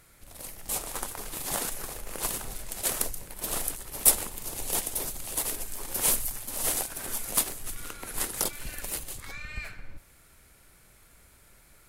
walking on gravel, recorded from front of person walking